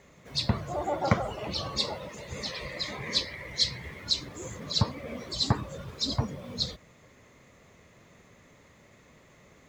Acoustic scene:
park